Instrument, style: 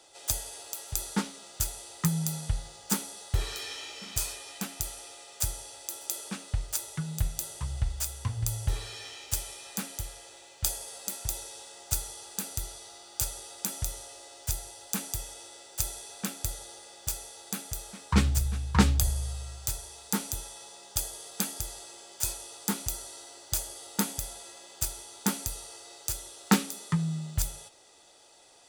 drum kit, jazz